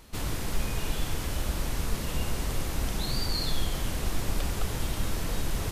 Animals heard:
Eastern Wood pewee, Hermit Thrush